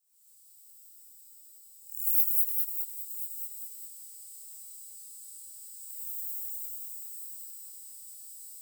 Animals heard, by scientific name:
Lluciapomaresius stalii